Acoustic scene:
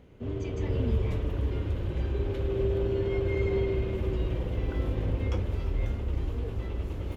bus